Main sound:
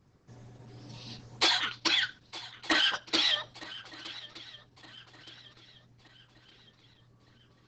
cough